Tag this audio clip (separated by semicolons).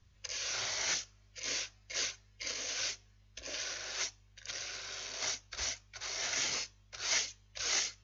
bristle-brush; brushing; scrape